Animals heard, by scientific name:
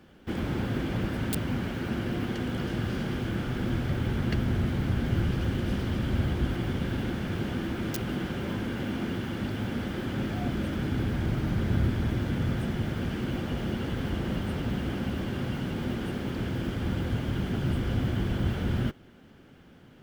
Leptophyes punctatissima